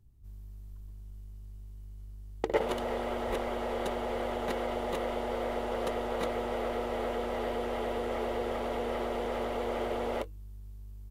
Using a piezo pickup for classical guitar to capture sound produced from using 3 1/2 USB floppy disk drive to read, write, delete, and eject
disk, diskette, floppy, drive